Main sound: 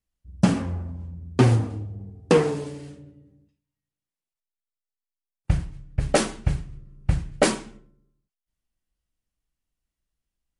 drums